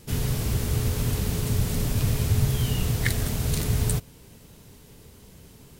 The large bottle after being slightly shattered in a few pieces being dropped and then thrown into a plastic bucket.